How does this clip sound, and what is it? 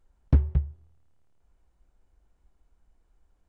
mid rack tom heart beat
My mid and floor toms hit to sound like a heart beat.
drums, floor, live, recording, rock, tom